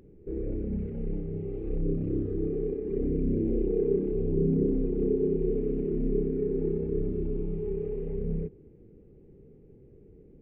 An ambient sound from the Sokobanned project.
zynaddsubfx, tangostudio, ladspa, sound, linux, studio, tango, jack-rack, ambient